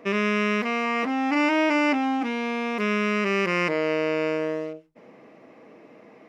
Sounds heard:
wind instrument and woodwind instrument, musical instrument, music